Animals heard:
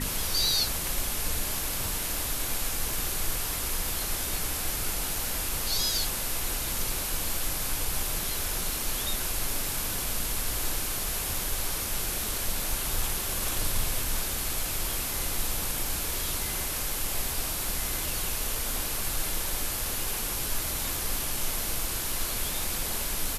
Eurasian Skylark, Hawaii Amakihi